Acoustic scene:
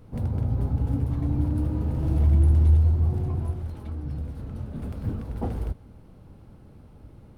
bus